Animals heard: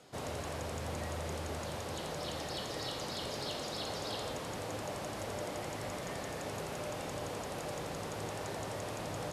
Ovenbird